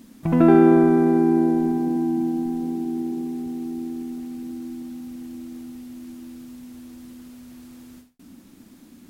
Tape El Guitar 16
Lo-fi tape samples at your disposal.